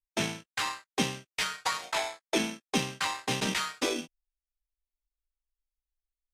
Sweet house piano